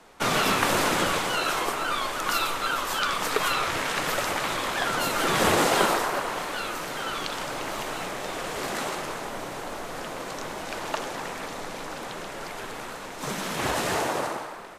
Sea and Seagull, wave
It is the sound from seaside of Gümüsdere in Turkey. In winter seagulls and strong waves.
seaside, beach, wind, wave